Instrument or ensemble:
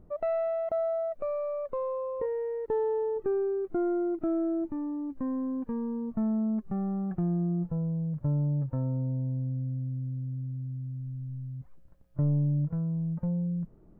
electric guitar